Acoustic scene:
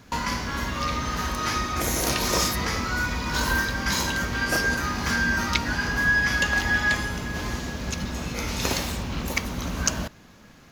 restaurant